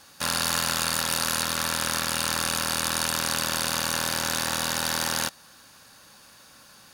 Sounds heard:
tools